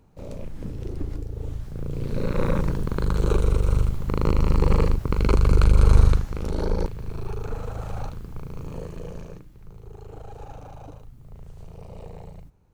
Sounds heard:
purr, cat, domestic animals and pets, animal